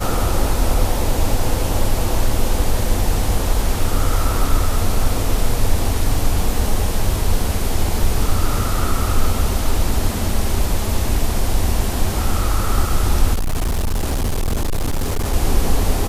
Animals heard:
Hairy Woodpecker